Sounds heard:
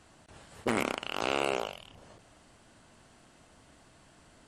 fart